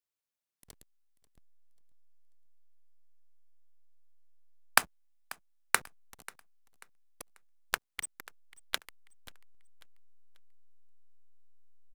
Breaking plastic
Snapping small pieces of plastic by hand. Only effect applied is a 100Hz highpass.